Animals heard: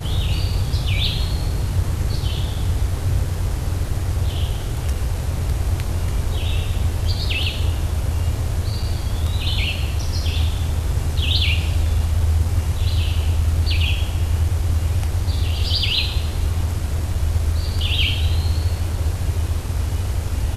Eastern Wood-Pewee, Red-eyed Vireo